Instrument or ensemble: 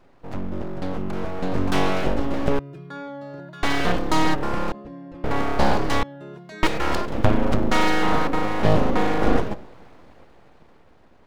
acoustic guitar